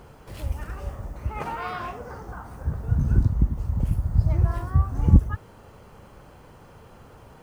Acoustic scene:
park